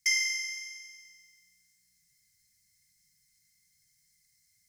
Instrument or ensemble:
clavisynth